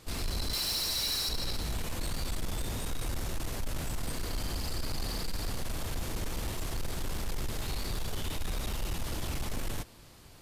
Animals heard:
Chipping Sparrow, Eastern Wood pewee, Pine Warbler, Red Squirrel, Red-breasted Nuthatch